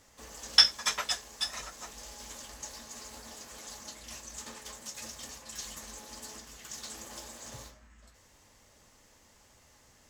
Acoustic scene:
kitchen